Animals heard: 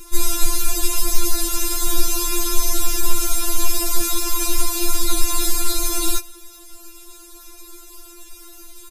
Ovenbird